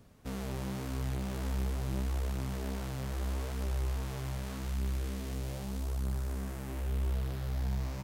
Mag Reese Bass 2
Another 8-second reese bass I made using a synthesizer and various effects. It is in the note of C.
bass, dnb, dubstep, hoover, low, production, reece, reese, stab, synth, techno